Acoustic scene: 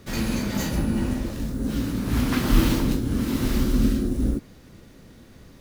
elevator